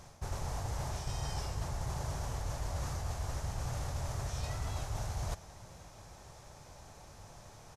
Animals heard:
Gray Catbird